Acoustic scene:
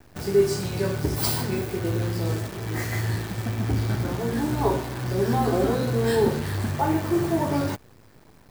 cafe